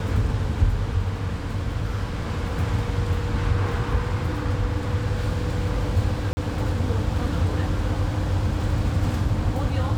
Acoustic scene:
bus